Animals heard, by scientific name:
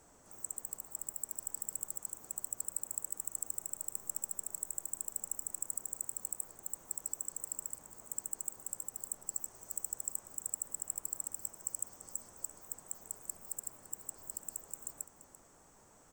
Decticus albifrons